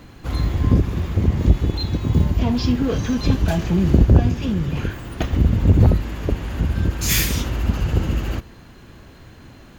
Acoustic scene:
street